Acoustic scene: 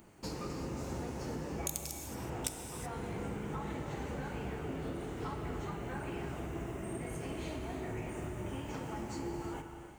subway